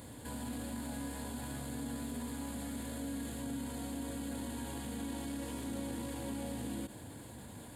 More blurred atmospheric sounds from female vocal recordings.